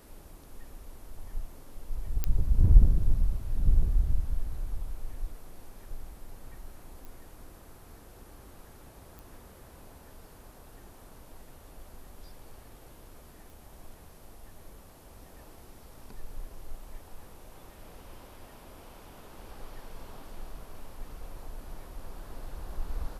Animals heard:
Erckel's Francolin, Hawaii Amakihi